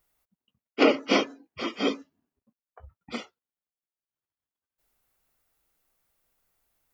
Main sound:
sniff